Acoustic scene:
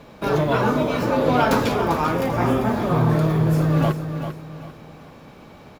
restaurant